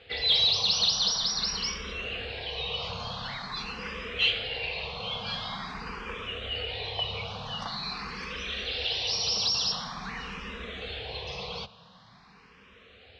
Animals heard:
Apapane, Hawaii Amakihi, Iiwi